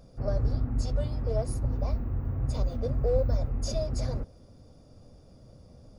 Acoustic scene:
car